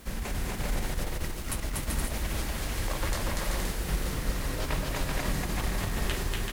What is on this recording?
Walking On Wood Floor
walking on a hardwood floor
floor, wooden, hardwood, walking